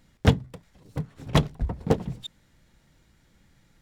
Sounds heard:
thump and thud